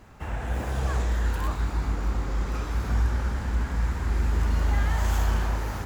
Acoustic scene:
street